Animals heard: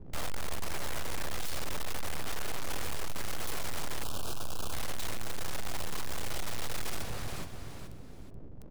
Red-winged Blackbird